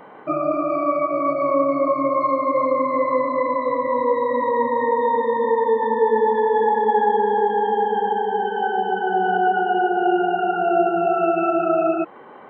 shepard tone seamless
Created using audacity. A tone that sounds like it is endlessly getting lower. Completely seamless and loopable for any purpose you may have.
creepy, dark, loop, seamless, synthesis, tone